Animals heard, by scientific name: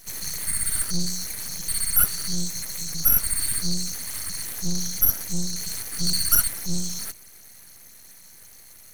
Scinax alter